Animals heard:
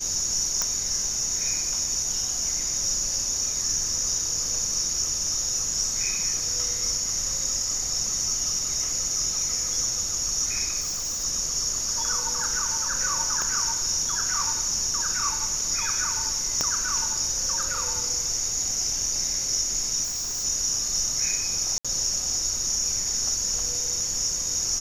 Black-faced Antthrush, Gray-fronted Dove, Great Antshrike, Thrush-like Wren